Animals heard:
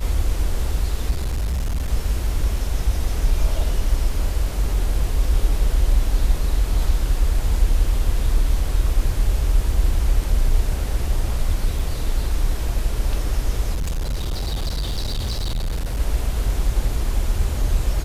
Black-and-white Warbler, Ovenbird, Yellow-rumped Warbler